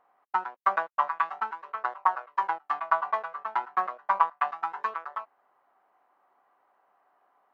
TR LOOP 0416
loop psy psy-trance psytrance trance goatrance goa-trance goa
goa, goa-trance, psy, trance, psytrance, goatrance, psy-trance, loop